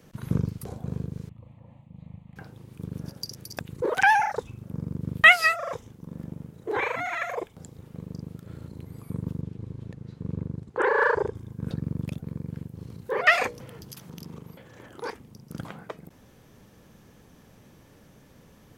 My cat Queen Felicia gives some gentle purring as well as a few happy chirps while sitting on someone's lap.
cat, cat-sounds, chirp, feline, kitty, meowing, purr